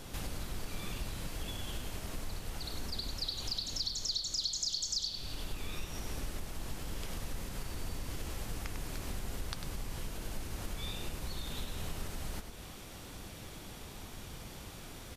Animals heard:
Black-throated Green Warbler, Ovenbird, Red-eyed Vireo, Unknown